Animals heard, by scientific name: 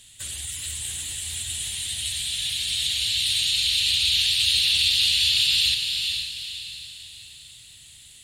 Henicopsaltria eydouxii